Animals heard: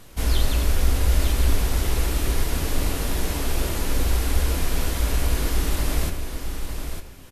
Eurasian Skylark